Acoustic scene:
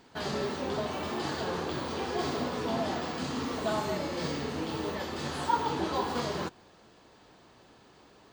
cafe